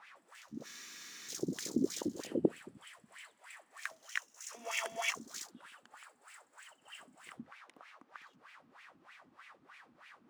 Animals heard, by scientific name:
Chorthippus biguttulus